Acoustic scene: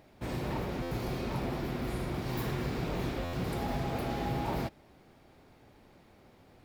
subway station